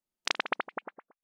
A short sound effect which can be used as a transition or a s a part of a jingle. I created it with white noise filtered with sweeping phaser. I used old cool edit 2.1